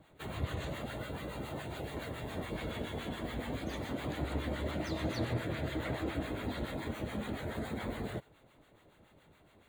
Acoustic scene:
residential area